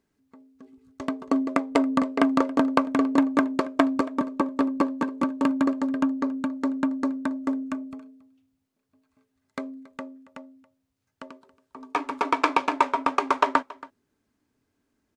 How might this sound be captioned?
Rattle Drum
african, bead, beat, drum, Rattle, rhythm, toy